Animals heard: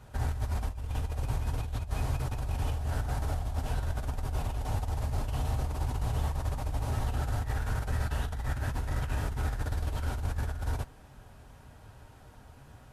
American Crow